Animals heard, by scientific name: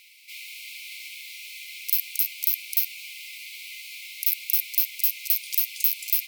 Poecilimon propinquus